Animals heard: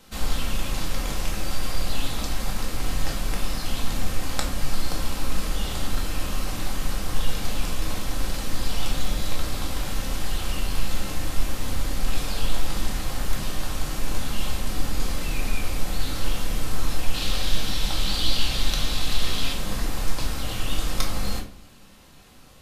Black-throated Green Warbler, Red-eyed Vireo